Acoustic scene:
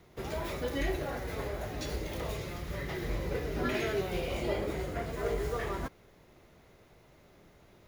crowded indoor